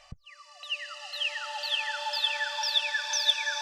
High pitched whistle synth sound
This is a short sample I created with the cool vst Serenity.